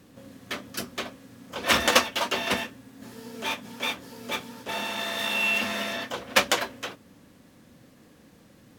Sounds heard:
printer, mechanisms